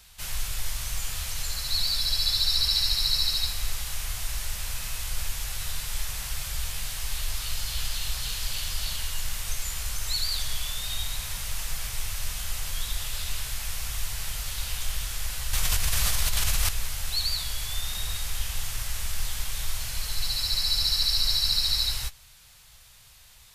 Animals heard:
Blackburnian Warbler, Eastern Wood pewee, Ovenbird, Pine Warbler, Red-eyed Vireo